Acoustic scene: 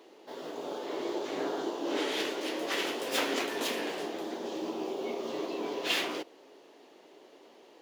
elevator